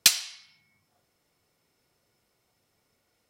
Sword Clash (43)
This sound was recorded with an iPod touch (5th gen)
The sound you hear is actually just a couple of large kitchen spatulas clashing together
clang, clanging, clank, clash, clashing, ding, hit, impact, iPod, knife, metal, metallic, metal-on-metal, ping, ring, ringing, slash, slashing, stainless, steel, strike, struck, sword, swords, ting